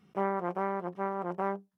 EQ-Tru124 Trumpet
DuB HiM Jungle onedrop rasta Rasta reggae Reggae roots Roots
HiM, Jungle, reggae, DuB, onedrop, roots, rasta